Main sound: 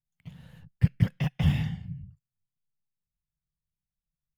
throat clearing